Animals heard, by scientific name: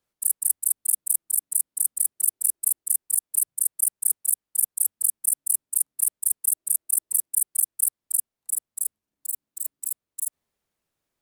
Tettigonia hispanica